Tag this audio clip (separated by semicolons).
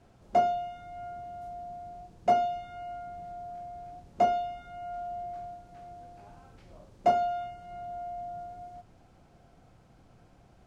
background; noise; piano; tune